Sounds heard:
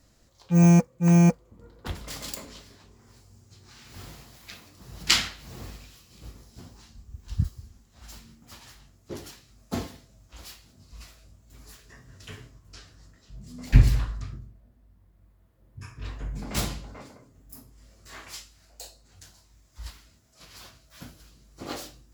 door open close, footsteps, light switch, phone ringing, window open close